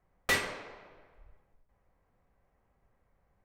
One of a pack of sounds, recorded in an abandoned industrial complex.
Recorded with a Zoom H2.